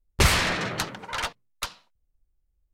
Original Gun sound Design using metal gates, wooden blocks, and locks.
weapopn, sniper, attack, shot, rifle